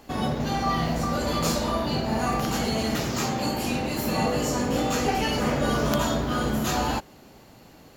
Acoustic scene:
cafe